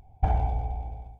STAB 045 mastered 16 bit
An electronic industrial sound, resembling sonar sound, but with more
low frequency content. Created with Metaphysical Function from Native
Instruments. Further edited using Cubase SX and mastered using Wavelab.